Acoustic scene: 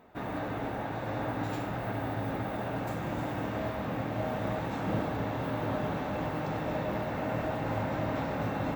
elevator